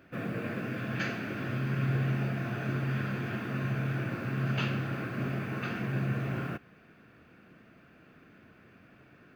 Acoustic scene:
elevator